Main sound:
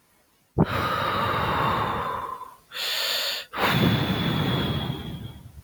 sigh